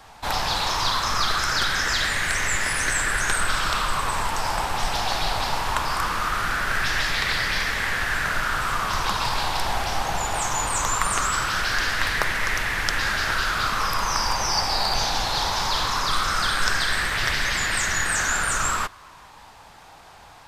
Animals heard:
Blackburnian Warbler, Louisiana Waterthrush, Ovenbird, Unknown, Wood Thrush